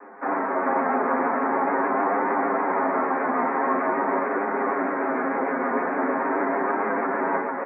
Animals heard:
Ovenbird